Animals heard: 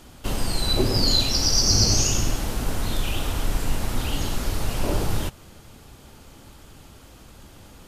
Black-throated Blue Warbler, Red-eyed Vireo, Scarlet Tanager